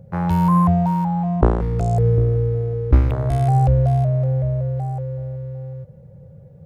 Sine Melody #2
Simple melody made with VSTi. cheers :)
80bpm, delay, sinewave, soft, synth, synthesizer